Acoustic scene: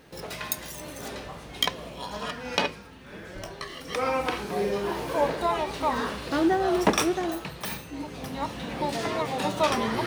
restaurant